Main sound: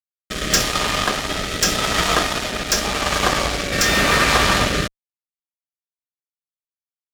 valve